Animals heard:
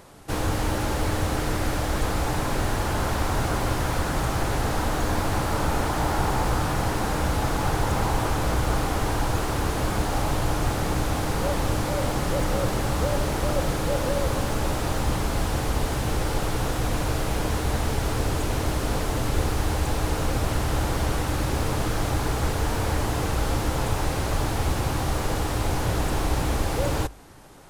Barred Owl